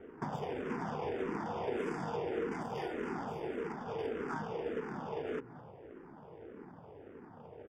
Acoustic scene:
subway